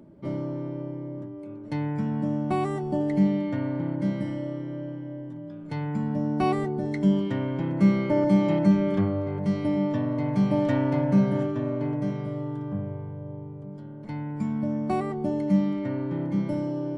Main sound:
guitar